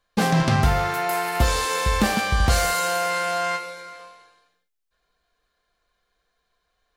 Happy Jingle, that indicates, something good happens, e.g. you won something or you found a useful item.